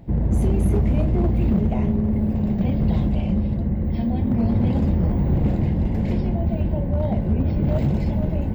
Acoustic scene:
bus